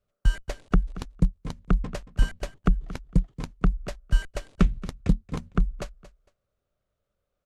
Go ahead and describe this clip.
disturbed nest
minimal techno loop, about an disturbed bird nest.
industrial, loops, machines, minimal, techno